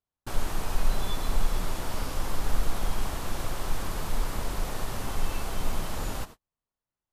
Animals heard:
Hermit Thrush